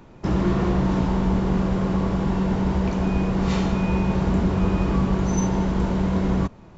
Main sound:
pump